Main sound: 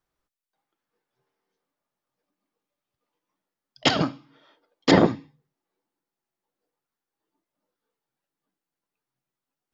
cough